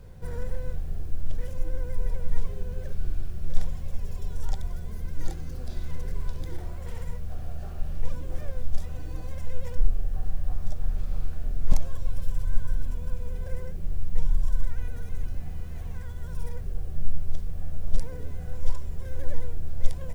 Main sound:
mosquito